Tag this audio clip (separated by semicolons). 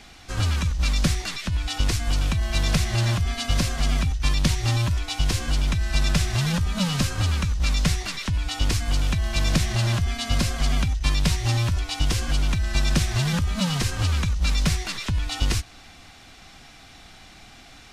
Background; battle; Boss; fight; Game; Gaming; level; music; Pixel; Retro; Soundtrack